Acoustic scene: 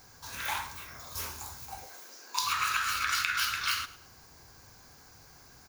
restroom